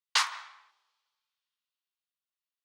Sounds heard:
clapping, drum kit, percussion, musical instrument, music, hands